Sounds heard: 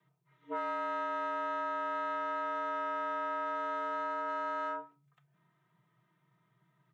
wind instrument and woodwind instrument, musical instrument, music